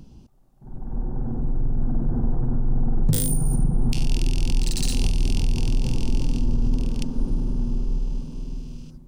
flips and snaps
A strange little sound effect cut together from processed recordings of hums, coin flips, and finger snaps in studio.
ambient, drone, bass, coin